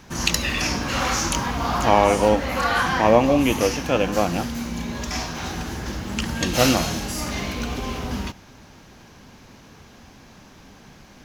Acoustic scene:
restaurant